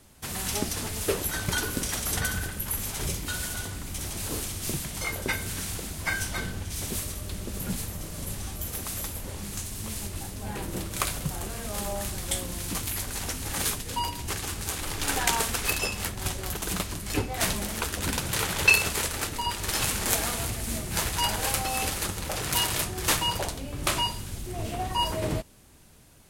Supermarket inside
This sound was recorded inside a supermarket, next to the cashbox. The environment includes the sounds of people working and people buying.
footsteps, cashbox, bags, people, voices